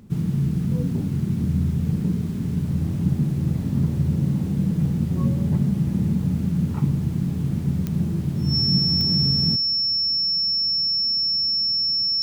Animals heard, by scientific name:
Platycleis grisea